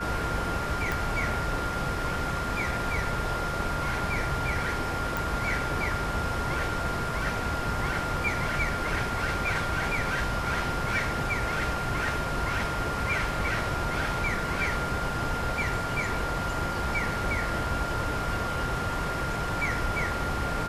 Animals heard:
Black-chested Jay